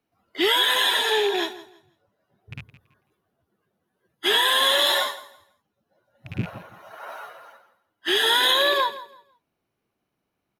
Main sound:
sigh